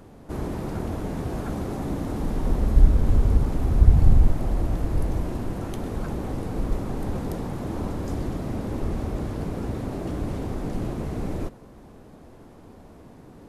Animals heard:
Canada Goose